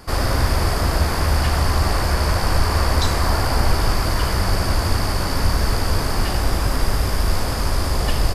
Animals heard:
Common Grackle, Downy Woodpecker